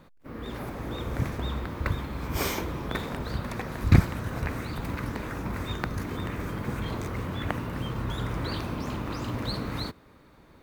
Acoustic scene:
residential area